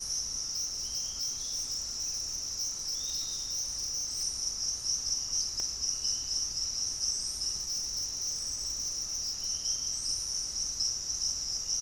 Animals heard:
Piratic Flycatcher